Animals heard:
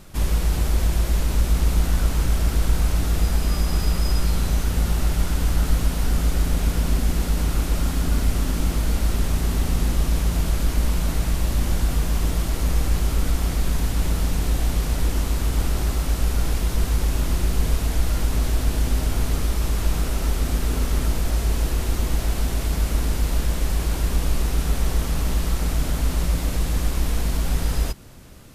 Black-throated Green Warbler